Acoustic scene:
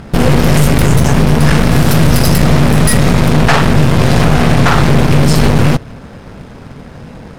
restaurant